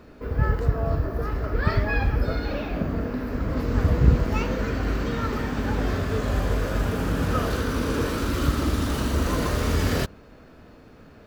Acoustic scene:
residential area